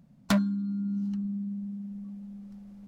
Kalimba note6
A single note from a thumb piano with a large wooden resonator.